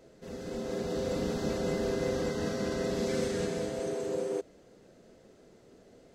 Mecha - Effects - Sequences - Ambience 06
metal, noise, ambience, industrial, drone, transformers, futuristic, fx, creature, mecha, mechanism, SciFi, sci-fi, soundeffect, mechanical, glitch, future, machine, motor, factory, effect, industry, android, robot, engine, movement, electric, space, sound-design, sfx